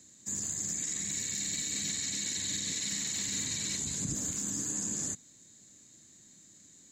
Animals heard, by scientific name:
Psaltoda harrisii